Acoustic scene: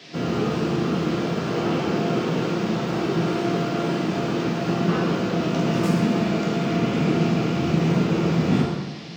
subway